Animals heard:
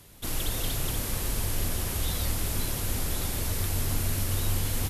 Hawaii Amakihi